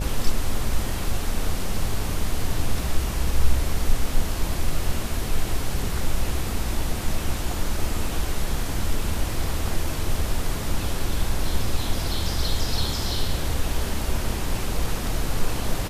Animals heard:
Ovenbird